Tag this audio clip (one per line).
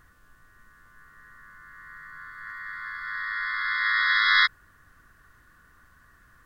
instrument
bells
bell
horror
cluster
hand
clustered
percussion
reversed
reverse